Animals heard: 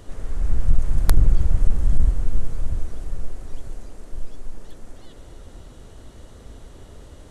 Hawaii Amakihi